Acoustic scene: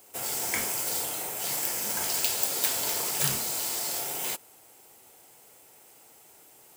restroom